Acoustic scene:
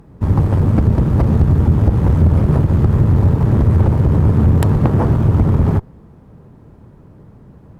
car